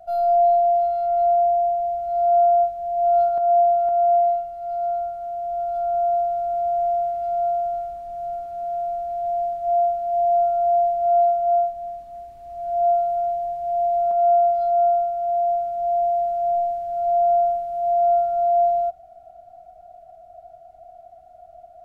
A wet finger rubbing on the outside edge of a crystal wine glass.
wine-glass, crystal, hum, frequency-hum